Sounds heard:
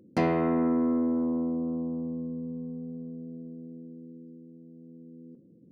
acoustic guitar, guitar, plucked string instrument, musical instrument, music